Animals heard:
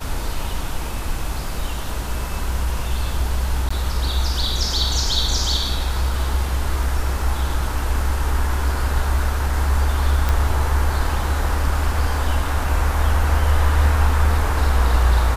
Ovenbird, Red-eyed Vireo